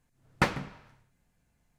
Sound of a locker door closing.
UPF-CS12, campus-upf, closing, door, locker